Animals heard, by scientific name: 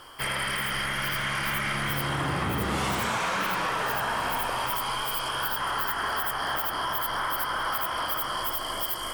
Platycleis intermedia